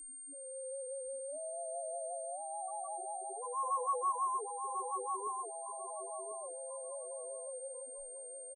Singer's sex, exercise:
female, arpeggios